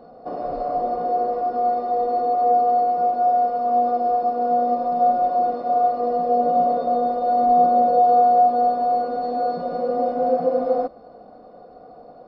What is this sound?
LAYERS 023 - Industrial drone-92
I took for this sound 4 different machine sounds: a wood milling machine, a heavy bulldozer sound, a drilling machine and some heavy beating sounds with a hammer. I convoluted the four sounds to create one single drone of over one minute long. I placed this sound within Kontakt 4 and used the time machine 2 mode to pitch the sound and there you have the Industrial drone layer sound. A mellow drone like soundscape... suitable as background noise. Created within Cubase 5.
multisample, soundscape, industrial, drone, background